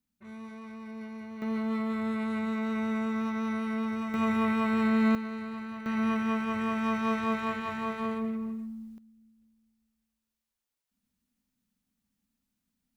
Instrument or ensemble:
cello